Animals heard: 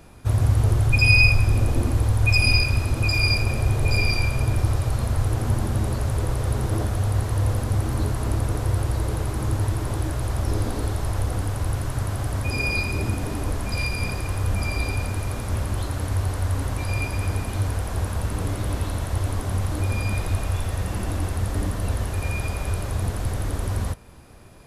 Blue Jay